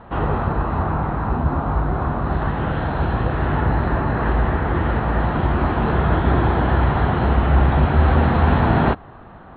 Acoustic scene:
residential area